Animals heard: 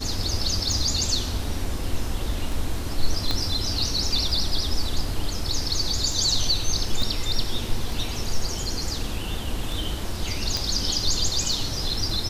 Chestnut-sided Warbler, Indigo Bunting, Scarlet Tanager